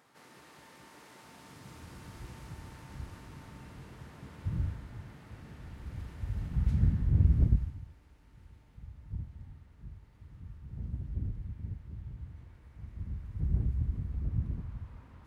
Bus Station - 2
Cannock Soundscape. Recorded on 23/05/2020 at 6pm.